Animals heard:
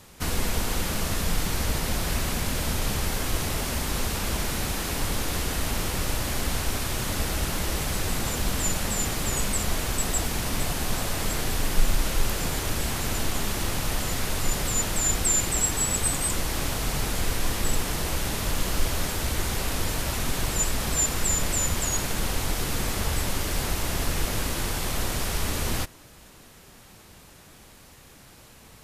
Golden-crowned Kinglet